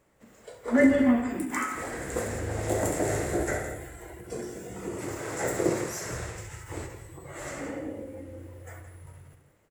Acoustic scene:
elevator